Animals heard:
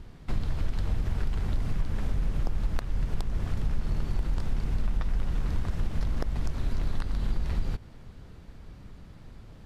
Black-throated Green Warbler, Ovenbird